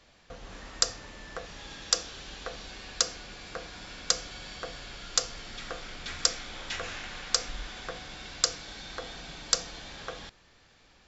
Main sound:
valve